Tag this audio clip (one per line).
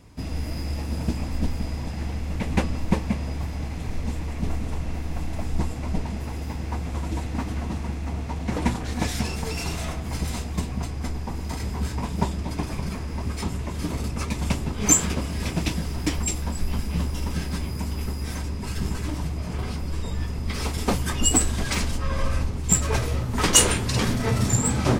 soundscape
impact
thailand
thai
metal
transport
noise
atmosphere
field-recording
transportation
screech
squeaking
ambient
grinding
train
ambience
tension
industrial